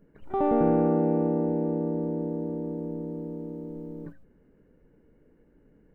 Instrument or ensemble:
electric guitar